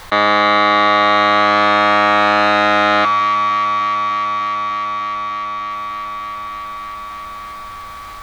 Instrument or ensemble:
accordion